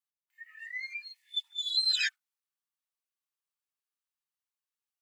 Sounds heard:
squeak, door, domestic sounds and home sounds